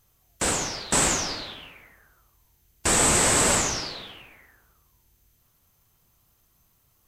miscellaneous scifi effects I di with clavia nordlead2
synthesis, synthetic, unsorted, scifi, miscellaneous